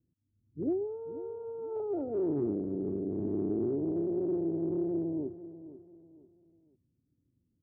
Cat Howl/Growl (2)
A hasty recording of a cat growling/howling at a rival for territory.
cats, growls, howl, animals, pet, growl, pets, growling, angry, cat, feline, animal